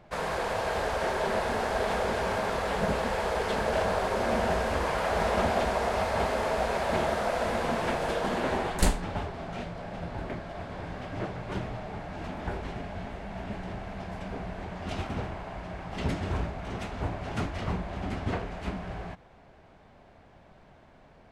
tambour passenger wagon 20130329 4
Sound in the tambour of passenger wagon.
Recorded: 29-03-2013.